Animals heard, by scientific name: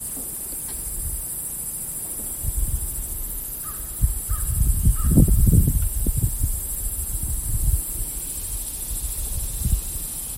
Diceroprocta vitripennis